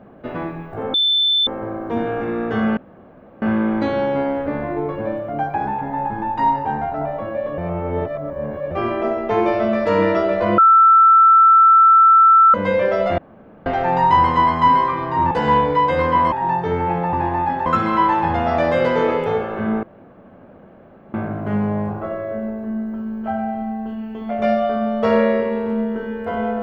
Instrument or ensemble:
solo piano